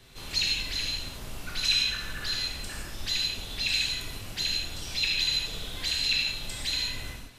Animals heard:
American Robin, White-breasted Nuthatch